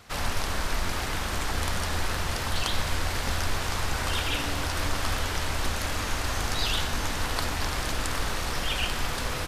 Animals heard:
Red-eyed Vireo